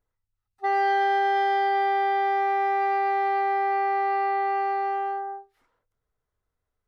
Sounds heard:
wind instrument and woodwind instrument, musical instrument, music